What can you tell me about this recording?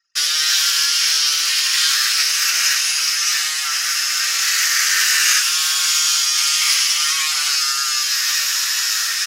Electric razor shaving a face
electric, razor